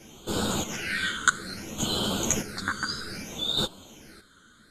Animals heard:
Apapane, Omao